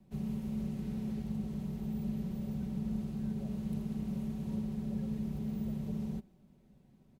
Air Conditioner on a Camping place
sound, festival